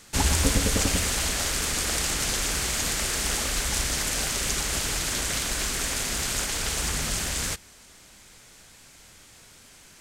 The Razing of Aulkozt'Ineh
With this, I am trying to portray a peaceful village that is suddenly assaulted by some nightmarish horrors just beyond the outer walls. No one survives...
monsters, strange, scary, village, chaos, eerie, distant, horror, sound-effects, Halloween, ambient, massacre, cacophony